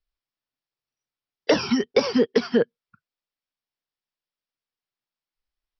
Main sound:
cough